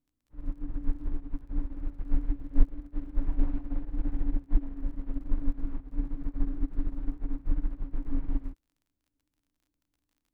Space Hulk Reactor Tunnel
Another space background ambience. Further into the abandoned space hulk we come to a service tunnel by the reactor which powers the craft. We can hear the reactor is still working well. This sound was constructed using samples of freight trains slowed down and otherwise processed in Reaper using its built-in effects.
Ambience, Ambient, Atmosphere, Dark, Power, Sci-Fi, SciFi, Space